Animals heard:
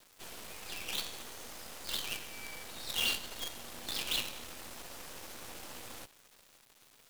Black-throated Green Warbler, Hermit Thrush, Red-eyed Vireo